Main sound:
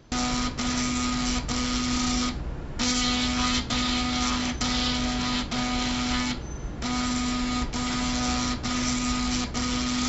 slide rail